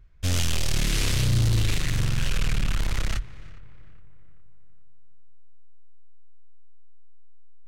Reece Drop
Used by Serum (The epic Reece sound)
Loop, Closed, Kick, Electronic, TR-606, Open, Synth, Synthesizer, Beat, Bass, Drums, 1, 4x4-Records, Drum, Electric-Dance-Music, Off-Shot-Records, Vermona, Stab, Sample, Snare, Analog, House, DRM, EDM